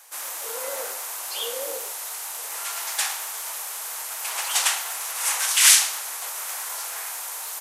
Venice-pigeons
Church bells and pigeons recorded in Venice Italy
field-recording, italy, animal, bird, space, street